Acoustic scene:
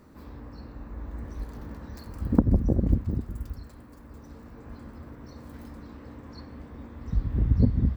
residential area